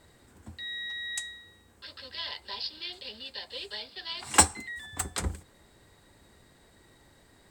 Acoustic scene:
kitchen